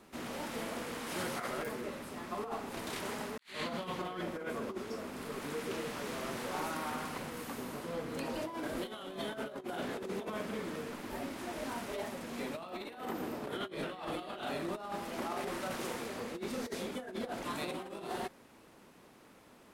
Port Bar
This sound was recorded in front of the bar of the port of Gandia's Beach. We can hear fishermen and people talking, with sound of the waves at the back.
waves, talking